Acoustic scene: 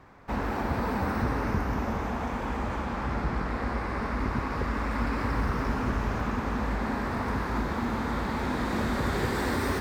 street